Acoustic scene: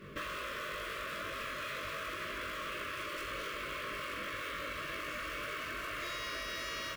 subway station